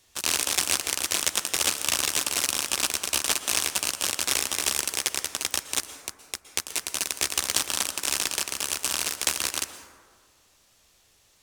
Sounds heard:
fireworks, explosion